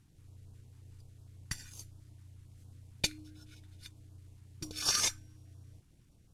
Fork Knife on plate Scuffs and scrapes close to mic
Sounds of scuffing and scraping from a fork and knife on an empty plate recorded close to a mic.